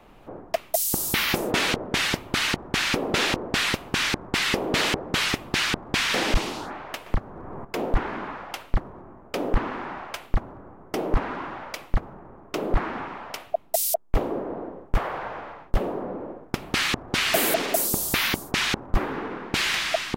znet_sequencer 0.1 Puredata patch that generates different sounds with a "ip sequencer". Network traffic is captured by pdpcap, ip sequencer generates a different bang for each protocol (ip, tcp, udp and icmp), and the sound system has the assigned sound for them (sampler, drums, noises, etc...)
So, the "music" (or noise) is generated by a sequencer based on IP network traffic, so as we surf the web it generates a song.